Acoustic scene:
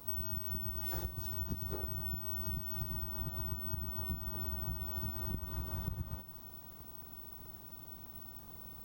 elevator